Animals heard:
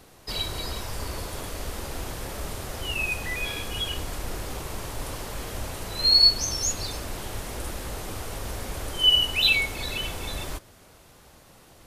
Hermit Thrush